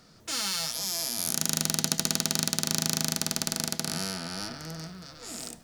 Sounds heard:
squeak, cupboard open or close, door, domestic sounds and home sounds